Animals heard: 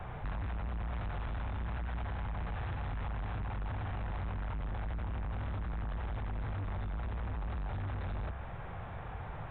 Northern Cardinal